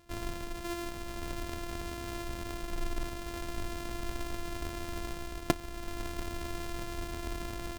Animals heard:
Erckel's Francolin, Hawaii Amakihi